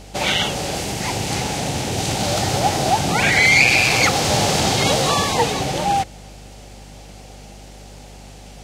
OCEAN Large beach with medium crowd
Large beach atmosphere with some crowd
ocean, coast, seaside, shore, sea, water, atlantic, crowd, beach, waves, wave